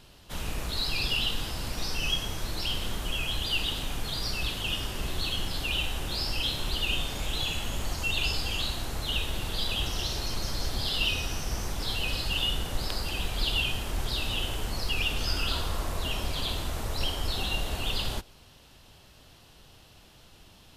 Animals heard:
Nashville Warbler, Northern Parula, Red-eyed Vireo, Yellow-rumped Warbler